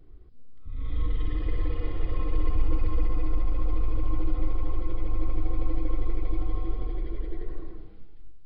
Monster growl
A simple growl to be used for large creatures
animal, beast, beasts, creature, creatures, creepy, dinosaur, dragon, groan, growl, growling, growls, horror, lion, monster, noise, noises, processed, roar, scary, snarl, tiger, vocalization, voice, zombie